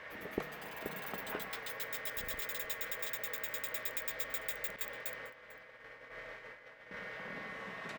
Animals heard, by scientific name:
Isophya rectipennis